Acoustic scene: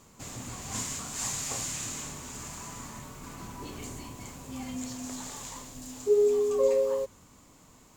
elevator